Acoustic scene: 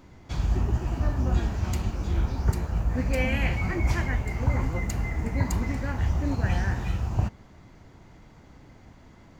park